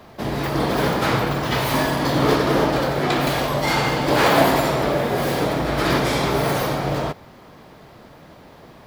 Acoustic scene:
restaurant